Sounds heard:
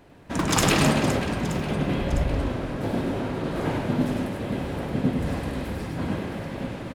train, rail transport, vehicle